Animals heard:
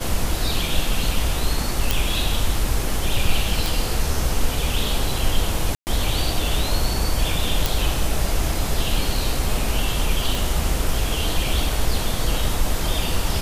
Black-throated Blue Warbler, Eastern Wood pewee, Red-eyed Vireo